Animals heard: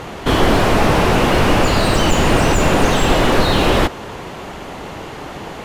Blackburnian Warbler, Blue-headed Vireo, Northern Flicker, Red-eyed Vireo